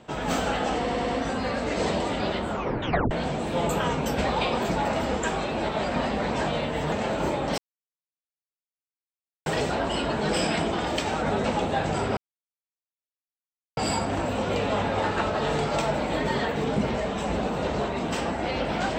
Singaporian Food court ambience
Recorded on a recent trip to Singapore in one of the many food courts there. This is an ambience of the food court with loads of people having their lunch.
hall, food-court, people, crowd, ambience, ambient, ambiance, singapore, chatting, food, noise